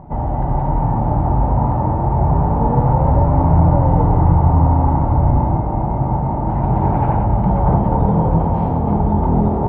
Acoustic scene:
bus